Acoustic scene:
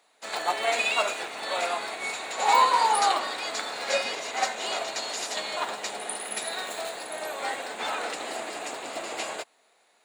street